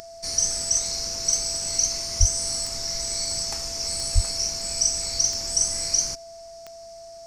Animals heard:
Plain-winged Antshrike